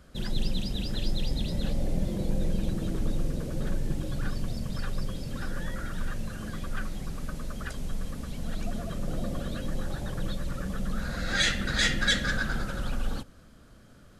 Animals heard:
Erckel's Francolin, Hawaii Amakihi